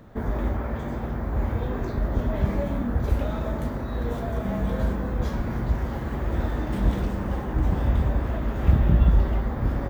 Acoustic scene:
residential area